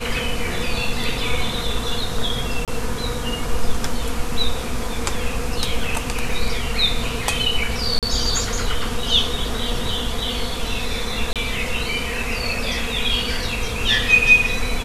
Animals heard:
Iiwi, Red-billed Leiothrix, Warbling White-eye